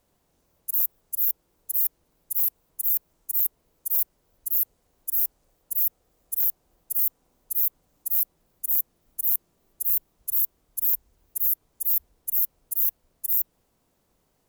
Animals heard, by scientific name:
Ephippiger diurnus